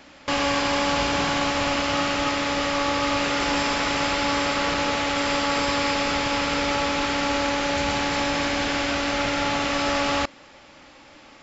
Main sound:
fan